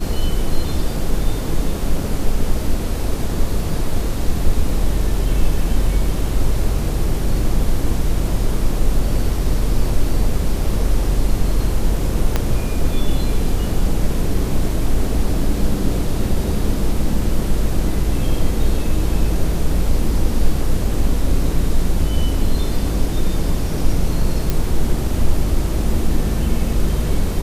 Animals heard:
Black-throated Green Warbler, Hermit Thrush